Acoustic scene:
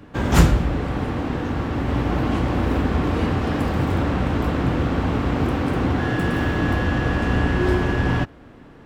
subway